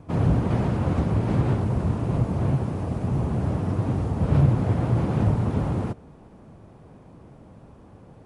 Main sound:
bird chirp